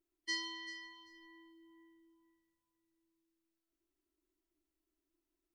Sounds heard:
glass